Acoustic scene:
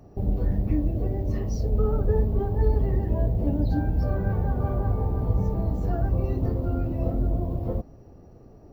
car